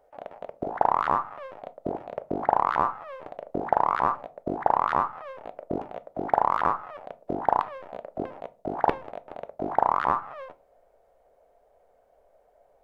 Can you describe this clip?
One in a series from a very strange and wonderful patch I created with my Nord Modular. This one is weird and squidgy and almost rhythmic, but not totally on his feet.